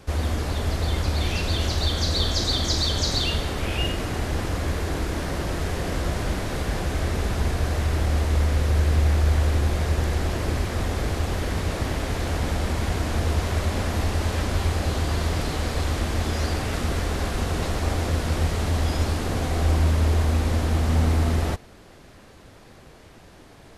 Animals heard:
American Goldfinch, Great Crested Flycatcher, Ovenbird